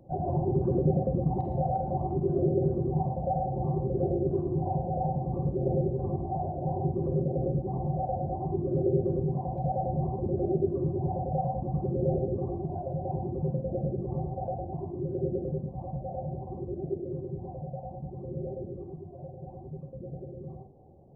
Sound created for the Earth+Wind+Fire+Water contest.
Starting from NASA ozone monitoring data feeding a custom "Bidule" instrument.
The sound wanted is an abstraction of the earth, it can be seen as the resonance in the universe of the earth crying and screaming.
It was finalized in pro-tools using flanger, envelope filter, compressor and others effects.
Earth = cry of the ozone hole.
bidule, competition, contest, earth, nasa, space, synthetic